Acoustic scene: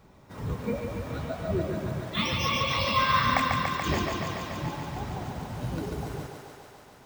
residential area